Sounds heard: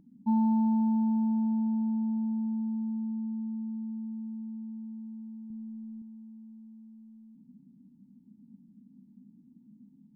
mallet percussion, percussion, musical instrument, music